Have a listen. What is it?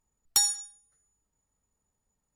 SFX for a fight game- light hit variety